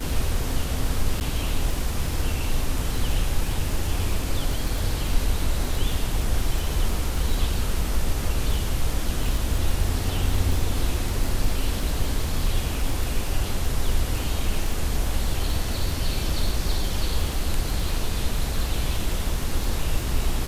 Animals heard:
Ovenbird, Pine Warbler, Red-eyed Vireo